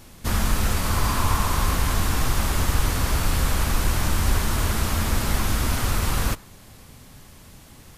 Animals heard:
Black-throated Green Warbler, Hairy Woodpecker